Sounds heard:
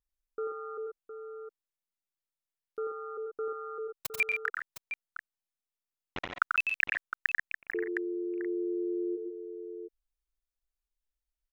telephone, alarm